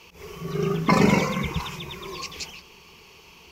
Elephant-Rot
Noise from elephant recorded on DAT (Tascam DAP-1) with a Sennheiser ME66 by G de Courtivron.
tanzania, water, bush, elephant, africa